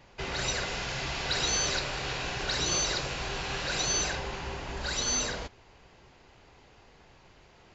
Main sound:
slide rail